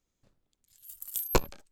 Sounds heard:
coin (dropping), domestic sounds and home sounds